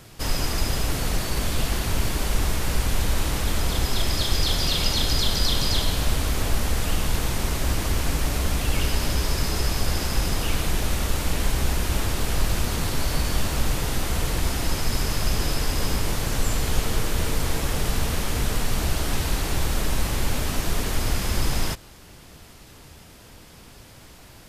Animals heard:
Dark-eyed Junco, Ovenbird, Red-eyed Vireo